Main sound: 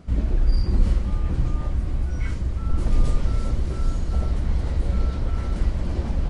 speech